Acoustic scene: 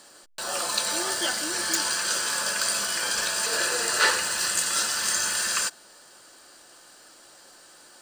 restaurant